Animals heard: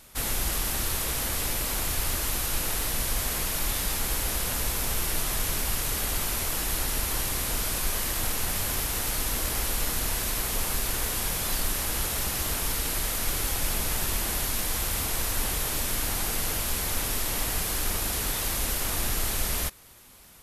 Hawaii Amakihi